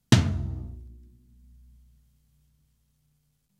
Low Tom Of God Wet 014
pack, drum, kit, drumset